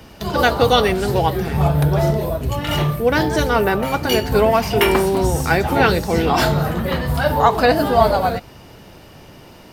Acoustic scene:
crowded indoor